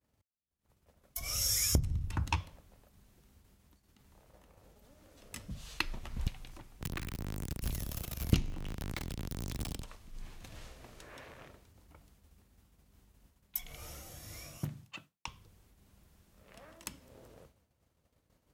Hydraulic, Office Chair
Sound of office chair hydraulic system. Had the idea of using this for Iron Man suit effect and recorded with Shure pg27